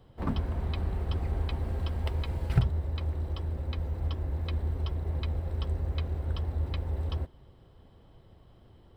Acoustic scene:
car